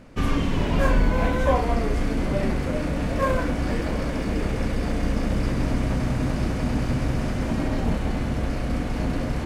Sitting inside of a Gautrain Bus, South Africa
This was recorded on a bus with a moderate amount of people inside, periodically hopping on and off. Expect periods of slightly audible conversations.
ambiance, bus, drive, field-recording, night, OWI, people, road, stereo, vehicle, zoom-portable-audio-recorder